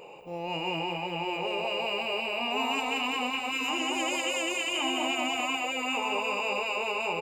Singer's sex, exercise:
male, arpeggios